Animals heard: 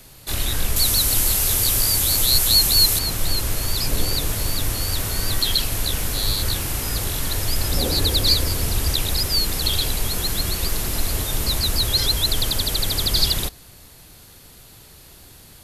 Eurasian Skylark, Hawaii Amakihi